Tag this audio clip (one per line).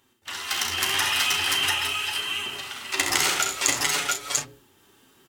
cassette
eject
recorder
tape
video
videocassette
videorecorder